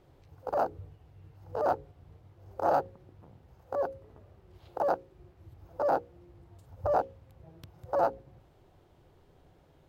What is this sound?
Rabbit Squeaking 1
One of my pet rabbits who has a bit trouble breathing sometimes and sounds like a squaky toy or guinea pig :)